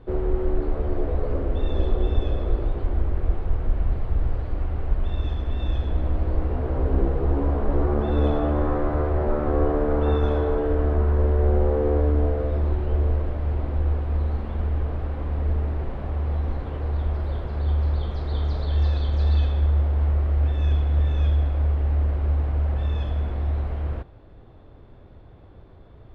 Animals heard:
Blue Jay, Ovenbird